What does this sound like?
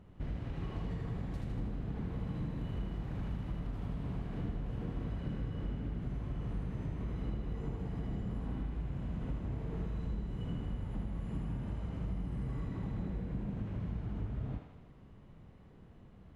This one was very close to the Shard, in London, in the St.Thomas street. Surrounded by restaurants, a railway (you can hear the overground very well). It was a busy friday afternoon/evening. Enjoy the sounds!